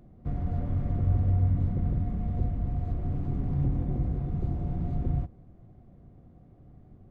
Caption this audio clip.
Shadow King Temple
Sheet music based on spooky and dark tones. From these came the ambient sound installation vision.
SFX conversion Edited: Adobe + FXs + Mastered
Music
Ambiance, Ambient, Film, Cave, Shadow, Ambience, Thriller, Eerie, Temple, Scary, Soundscape, Movie, Adventure, Horror, Drone, King, Atmosphere, Cinematic, Dark, Sound, Fantasy